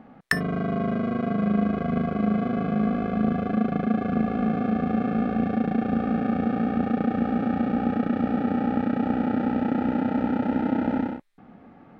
cool casio sk-1 effect when you hit the loop set button after pressing and holding a key... vibrato should be on and use a sample (no preset)
casio, loop, sk1, sound-effect, vibrato